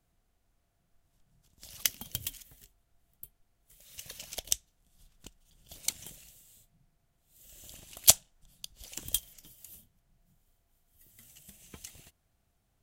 Metal tape measure, multiple opening and closing sounds.
opening, closing, multiple, tape, measure